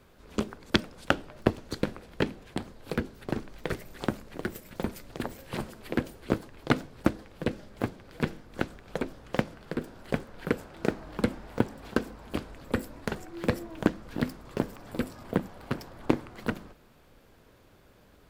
1 man running on pavement
pavement, footsteps